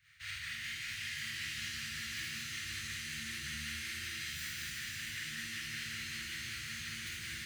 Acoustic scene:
residential area